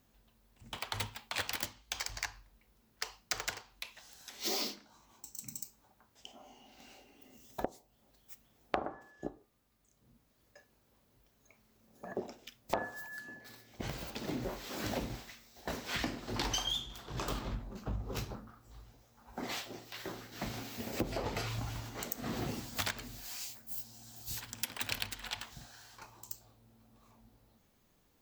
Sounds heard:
cutlery dishes, keyboard typing, window open close